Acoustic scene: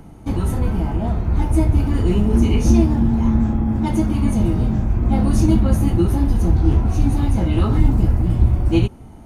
bus